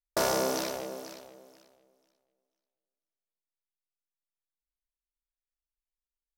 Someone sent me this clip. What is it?
Blip Trails: C2 note, random blip sounds with fast attacks and short trails using Massive. Sampled into Ableton with just a touch of reverb to help the trail smooth out, compression using PSP Compressor2 and PSP Warmer. Random parameters in Massive, and very little other effects used. Crazy sounds is what I do.
110, porn-core, synthesizer, dub-step, hardcore, techno, electronic, lead, synth, dance, dark, blip, glitch, sci-fi, processed, acid, random, rave, resonance, noise, house, bpm, club, glitch-hop, trance, electro, sound, effect, bounce